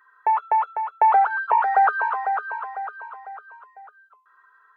Some keyboard riffs for you!
keyboards, riffs, electronic, instruments, synth